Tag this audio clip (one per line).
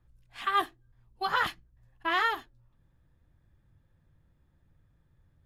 scream
yell
pain